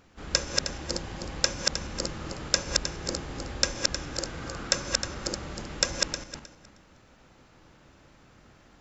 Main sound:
valve